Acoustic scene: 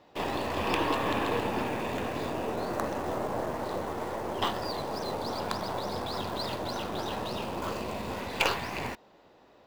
street